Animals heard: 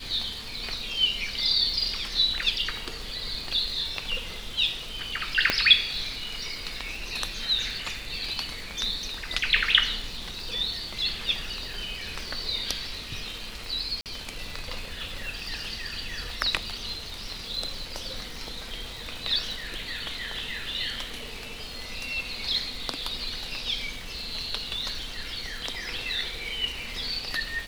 Apapane, Hawaii Amakihi, Northern Cardinal, Omao, Red-billed Leiothrix